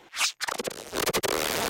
an angry synthesized dog and cat going at it.
TwEak the Mods
leftfield, acid, bass, electro, alesis, base, glitch, small, beats, chords, micron, synth, ambient, kat, thumb, idm